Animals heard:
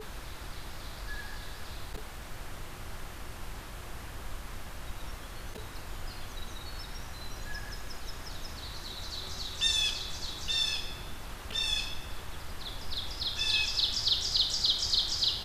Blue Jay, Ovenbird, Winter Wren